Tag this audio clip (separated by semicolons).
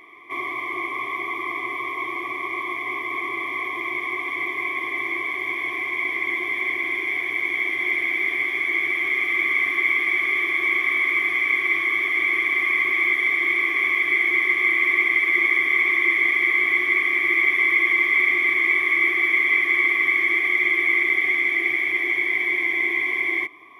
aliens; drone; extraterrestrial; falling; freeze; metro; outer-space; sci-fi; space; ufo